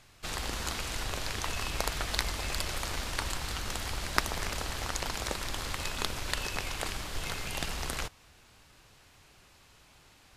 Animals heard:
American Robin